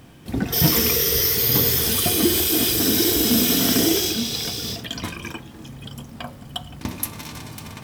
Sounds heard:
sink (filling or washing), water tap and faucet, domestic sounds and home sounds